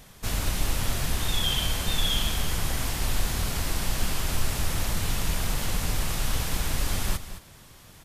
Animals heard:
Blue Jay